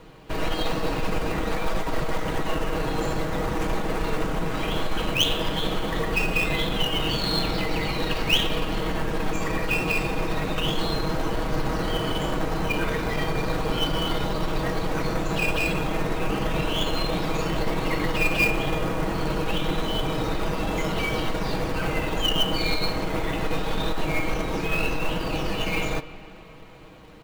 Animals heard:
Hawaii Amakihi, Iiwi